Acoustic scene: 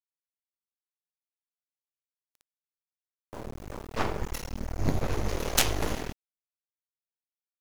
elevator